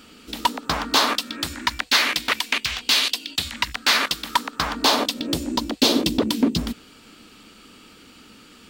Remix Clap FX
A cool rhythm at 123 BPM.